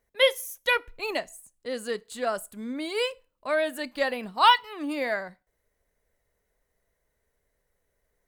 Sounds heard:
female speech and woman speaking, yell, speech, human voice, shout